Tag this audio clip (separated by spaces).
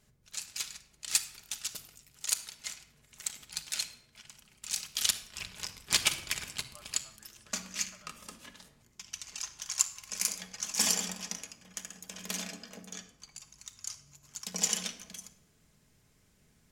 4maudio17 case pencil shaking uam